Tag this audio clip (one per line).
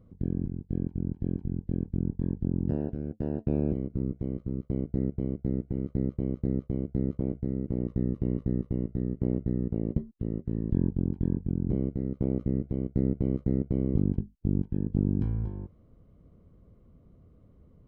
120
Bass
beat
blues
bpm
Chord
Do
HearHear
loop
rythm